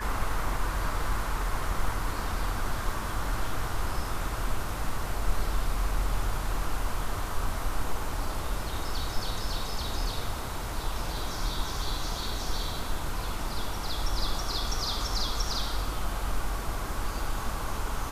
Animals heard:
Black-and-white Warbler, Ovenbird, Red-eyed Vireo